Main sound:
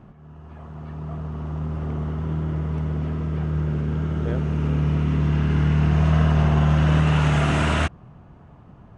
truck